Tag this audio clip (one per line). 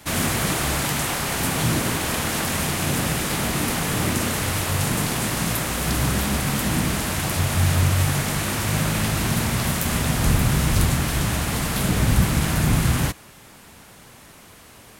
wind
thunder
flash
storm
rain